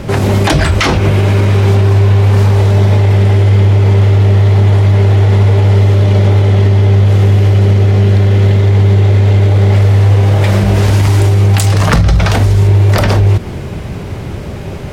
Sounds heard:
door open close, microwave, window open close